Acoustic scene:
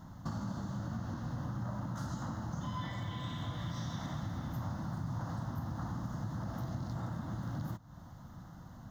subway station